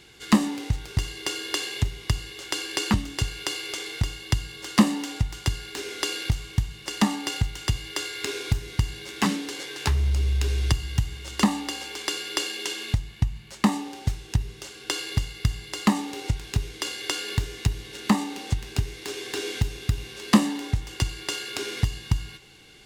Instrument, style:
drum kit, latin